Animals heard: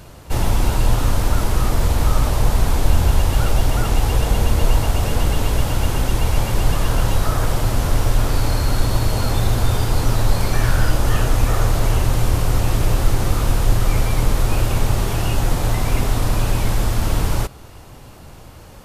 American Crow, American Robin, Red-breasted Nuthatch, Winter Wren